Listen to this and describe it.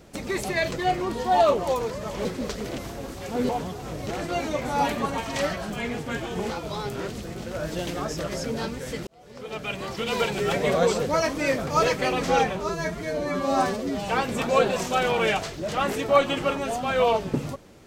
weekly market [2]
The weekly market in Leipzig at the Sportforum. You can buy a lot of very cheap fruits and vegetables. A nice mixture of different cultures and people. You can hear mostly german and arabic speaking people, screaming, singing, talking ...
The loudest barker sell the most? Hm.
street, arabic, pitchman, melee, people, jam, barker, market, crowd, talking, screaming